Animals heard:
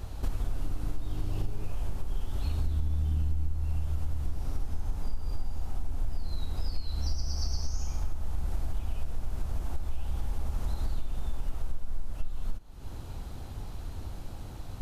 Black-throated Blue Warbler, Black-throated Green Warbler, Eastern Wood pewee, Red-eyed Vireo, Scarlet Tanager